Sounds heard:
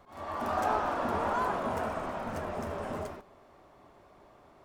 crowd, human group actions